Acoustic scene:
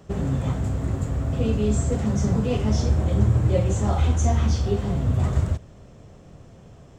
bus